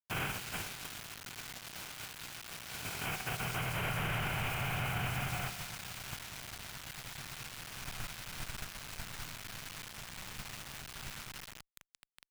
City Train Passing by
S-Bahn passing by. Recorded with ZoomH5, in Berlin Südkreuz
by, City, Passing, rail, S-Bahn, Schienen, tracks, train